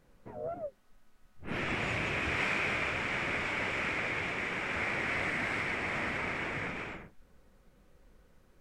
Yeah, I stuck a cheap microphone up my nose, what of it?
nose, breathing